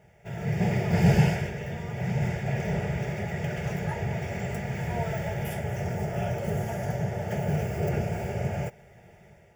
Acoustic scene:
subway